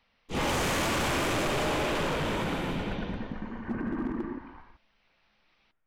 Dragon Roar
I made this sound with some recordings of me (basically being a dork) coughing, growling, snorting, blowing into the microphone and more.
It would be a great sound for a game or animation or movie, whatever you want.
If you do use this sound, please tell me and leave a link to it, I'd love to see how you use it.
Roar, Creature, Dragon, Growl, Monster